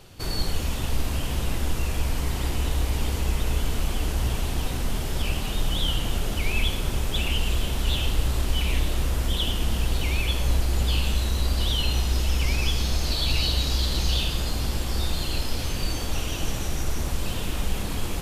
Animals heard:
Black-throated Green Warbler, Ovenbird, Red-eyed Vireo, Scarlet Tanager, Winter Wren